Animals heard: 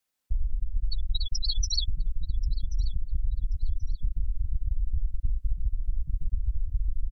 American Crow, Ovenbird, Unknown